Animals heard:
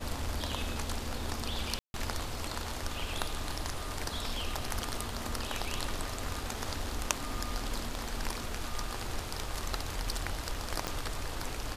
Red-eyed Vireo